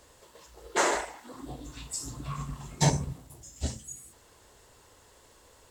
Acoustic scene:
elevator